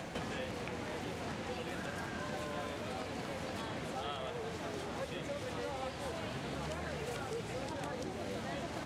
Las ramblas
Point of reference for the life of Barcelona. Also for tourists visiting the city. Huge din of big city. It seems dense traffic, but there's just one travel lane in each direction. And bettween the sounds of traffic, people: people going from top to bottom, without stopping, infinite, in a continuous boil and with intonations of different languages: Italian, German, English, Arabic, African ... Flowing of human activity in one of the bet known walking areas in Barcelona. Overwhelming. Ah! and of course, bikes, everlasting in Barcelona, with their bells announcing their coming.
barcelona, ramblas, soundscape